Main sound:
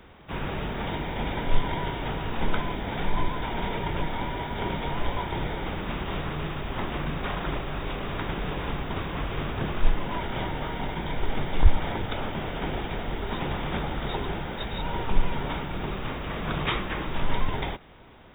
mosquito